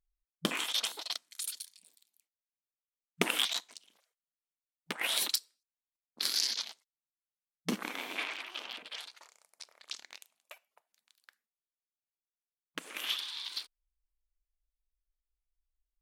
Squish Foley 01
Foley sounds made with mouth.
CAD E100S > Marantz PMD661